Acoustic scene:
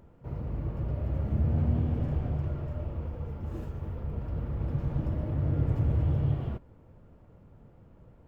bus